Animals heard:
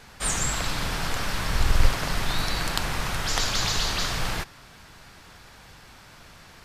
Blackburnian Warbler, Hermit Thrush, Wood Thrush